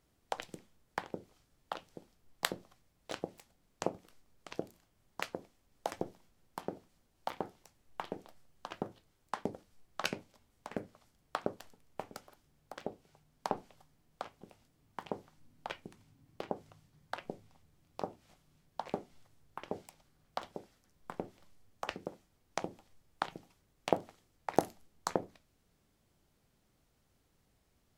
concrete 09a highheels walk
Walking on concrete: high heels. Recorded with a ZOOM H2 in a basement of a house, normalized with Audacity.